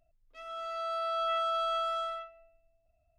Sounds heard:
bowed string instrument, musical instrument, music